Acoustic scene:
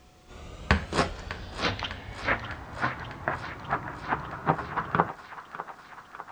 kitchen